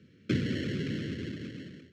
Retro, Explosion 02
Retro, explosion!
This sound can for example be triggered when a target is destroyed - you name it!
If you enjoyed the sound, please STAR, COMMENT, SPREAD THE WORD!🗣 It really helps!
no strings attached, credit is NOT necessary 💙
Blow, Blow-Up, Bomb, Boom, Death, Demolish, Destroy, Destruct, Detonate, Explode, Explosion, Game, Retro, Up